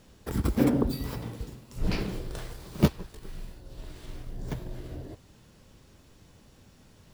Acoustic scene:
elevator